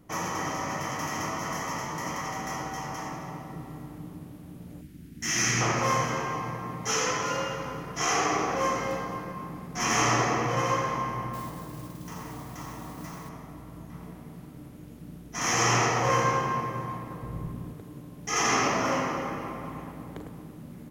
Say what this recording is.
Creaking Metal
The sounds of metal creaking
Creak, Creaking, Metal